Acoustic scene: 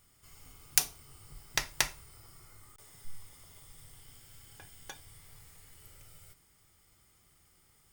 kitchen